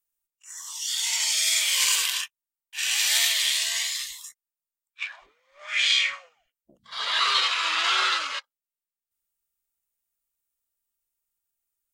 robot arms
robot arm sounds recorded in audio booth confederation college
robot-arm, bots, Foley, robot, phaser, space, droid, moving, wah-wah, class, future